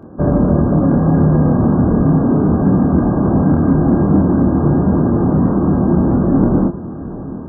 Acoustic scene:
subway